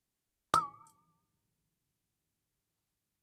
samples in this pack are "percussion"-hits i recorded in a free session, recorded with the built-in mic of the powerbook
boing, bottle, metal, noise, ping, pong, water